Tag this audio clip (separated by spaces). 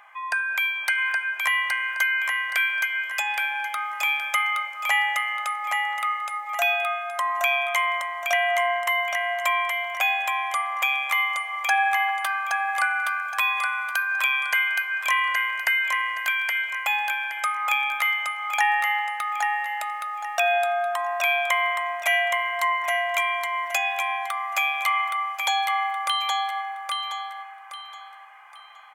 musicbox eerie creepy spooky